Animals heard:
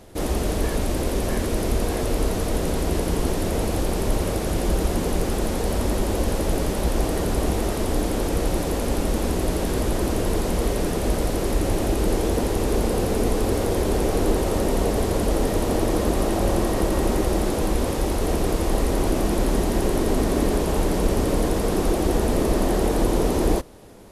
White-breasted Nuthatch